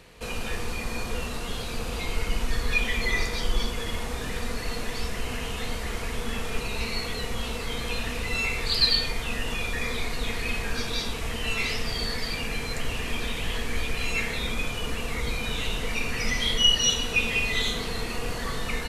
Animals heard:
Iiwi